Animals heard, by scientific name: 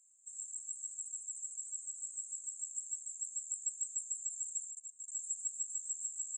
Allonemobius tinnulus